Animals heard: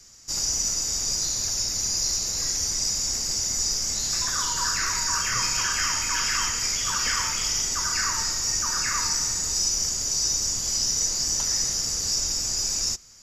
Black-faced Antthrush, Pygmy Antwren, Thrush-like Wren